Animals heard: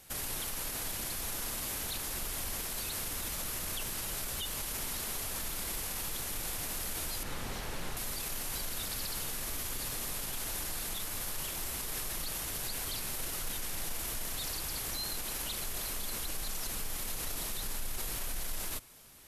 Hawaii Amakihi, House Finch, Warbling White-eye